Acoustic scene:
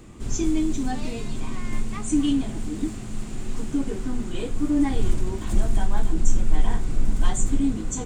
bus